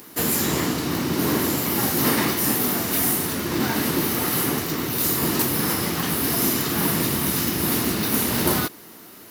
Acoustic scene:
subway